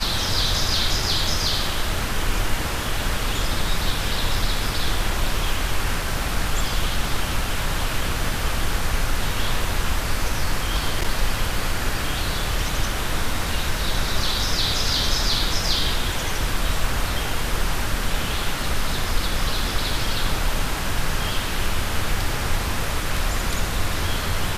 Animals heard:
Black-capped Chickadee, Ovenbird, Red-eyed Vireo